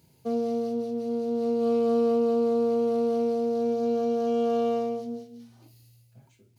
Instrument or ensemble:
tenor saxophone